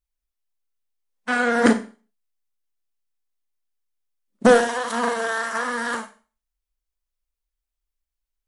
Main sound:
insect buzz